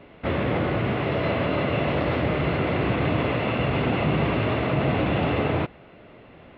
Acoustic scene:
subway